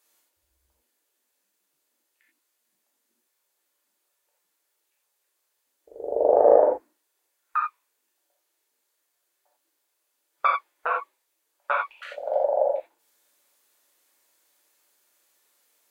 Frogs And Toads
A stereo field-recording of frogs (Rana temporaria) and toads (Bufo bufo) in a pond at the mating season. The lower pitched croaks are probably all frogs. The higher pitched qwarks are male toads (the females are mute) which have been grabbed by a frog or another male toad.Two Tawny Owls are also heard in the distance. Rode NT4 > FEL battery pre-amp > Zoom H2 line in.
field-recording, stereo, water, rana-temporaria, xy, toads, frogs, croak, bufo-bufo, qwark, splash, plop